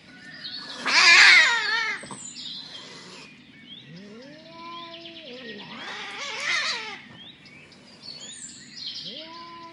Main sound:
rooster crow